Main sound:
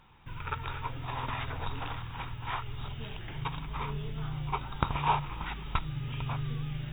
mosquito